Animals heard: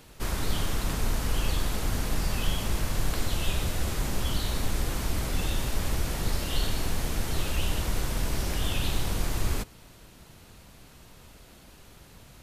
Red-eyed Vireo